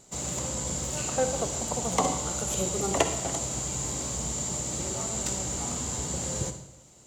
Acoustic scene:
cafe